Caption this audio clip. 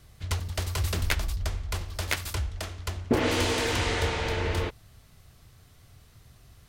challenging-countdown-20s
Mixed special challenging 20 seconds countdown. This actually ends on gong sound at 0:20, then leaving cluster hit.
Xinematrix for "Action Percussion Ensemble Fast" tracks and "Orchestra Cluster Hit";
NoiseCollector for "909 clap";
GowlerMusic for "Gong".
909, action, adventure, challenge, cluster, countdown, ensemble, fast, GowlerMusic, messy, NoiseCollector, percussion, rhytmic, tempo, Xinematrix